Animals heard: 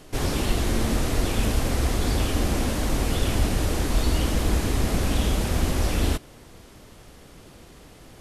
Red-eyed Vireo